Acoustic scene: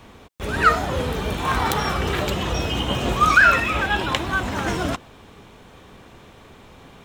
park